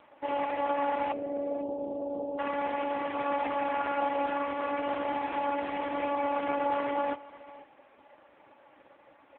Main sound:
fan